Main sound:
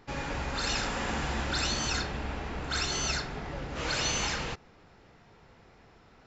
slide rail